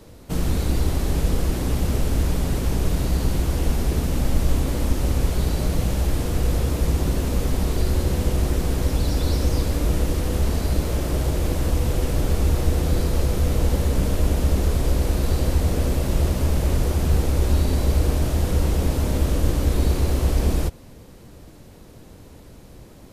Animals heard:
Hermit Thrush, Magnolia Warbler